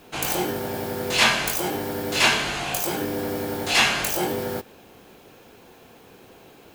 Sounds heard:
mechanisms